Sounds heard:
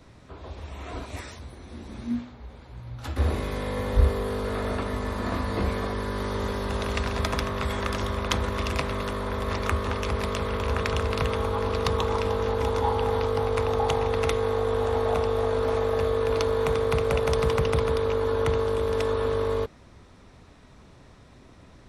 coffee machine, keyboard typing